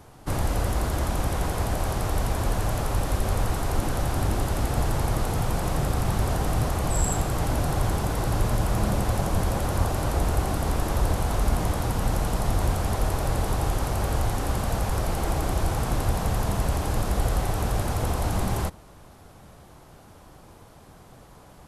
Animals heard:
Brown Creeper